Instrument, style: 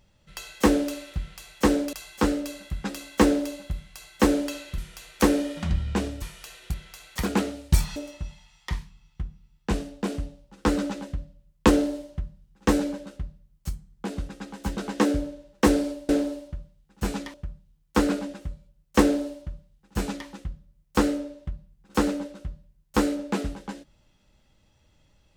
drum kit, dance